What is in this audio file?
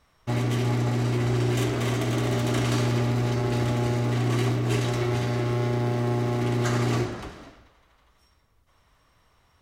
Closing automatic garage door
Closing my automatic garage door from inside of garage minus sound of remote button clicking.
close, door, garage, shut